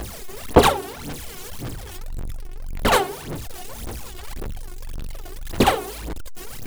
Box On Metal 1
A cardboard box hitting a piece of metal and sliding on it.
box, hits, metal, cardboard, impact